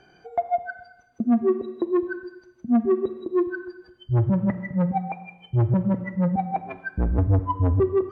I don't remember how I set it up but it was wierd. Two VCOs and a moog filter clone being sequenced while the filter was modulated by a LFO and AR env. generator. I triggered the AR with a gate sync x2 ..or something.
vclfo, analog, sequencer, vco, vcar, synthesizer, vcf, modular